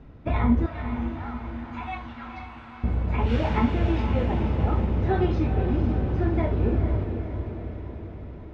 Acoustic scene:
bus